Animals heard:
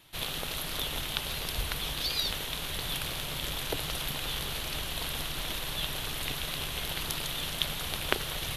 Hawaii Amakihi